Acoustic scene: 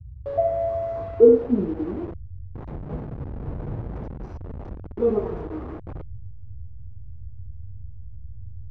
elevator